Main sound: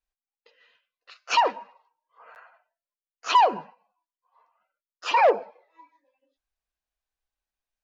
sneeze